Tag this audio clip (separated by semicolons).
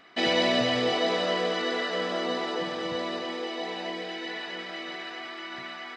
ambient; pad; soundscape; space; texture